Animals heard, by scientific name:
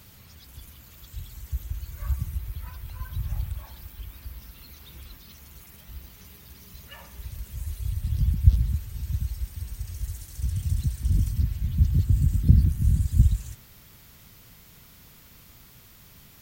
Chorthippus biguttulus